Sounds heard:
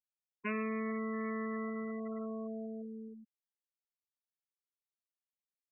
wind instrument and woodwind instrument, musical instrument, music